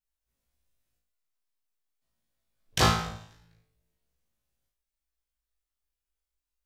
Slamming wooden door, changing distance, mike and side.